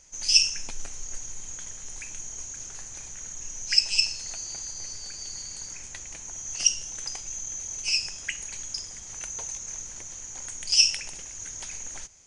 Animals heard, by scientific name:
Dendropsophus minutus, Dendropsophus nanus, Elachistocleis matogrosso, Leptodactylus podicipinus